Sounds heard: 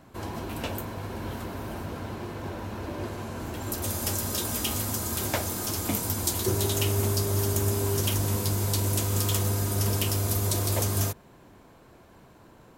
microwave, phone ringing, running water